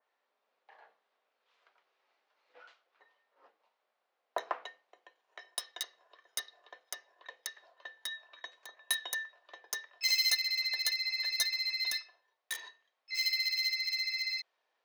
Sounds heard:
cutlery dishes, phone ringing